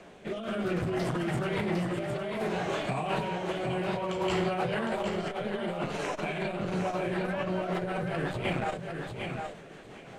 4-H Club Lamb Auction, Santa Cruz County Fair
4-H Club Lamb Auction, 2021 Santa Cruz County Fair, California
4-H, animal, auction, auctioneer, barker, barn, bid, bidding, California, charity, county-fair, cowboy, exhibition, fairgrounds, farm, farmer, field-recording, herder, husbandry, lamb, livestock, market, meat, mutton, ranch, rancher, sale, sheep, youth